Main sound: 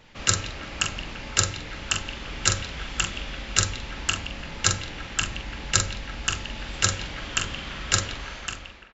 valve